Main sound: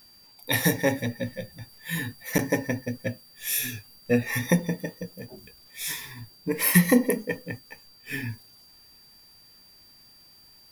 laughter